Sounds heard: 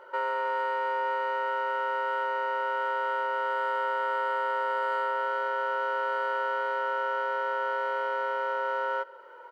wind instrument and woodwind instrument, musical instrument, music